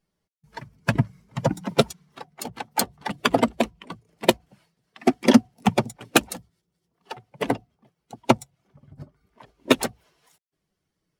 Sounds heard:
mechanisms